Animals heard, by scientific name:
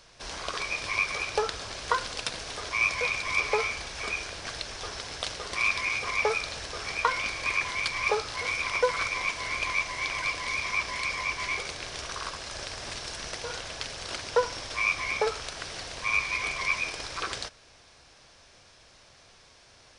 Boana albomarginata, Boana faber